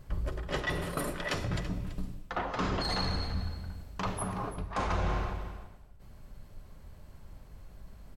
Cellule intérieur
Inside a prison cell when the door is closing
cell, closing, door, inside, prison